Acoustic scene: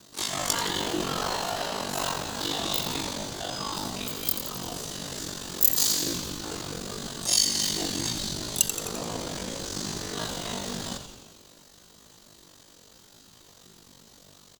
restaurant